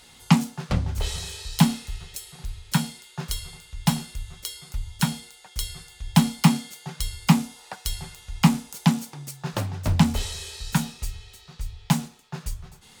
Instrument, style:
drum kit, rock